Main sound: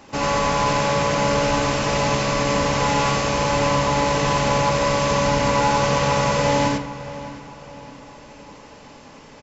fan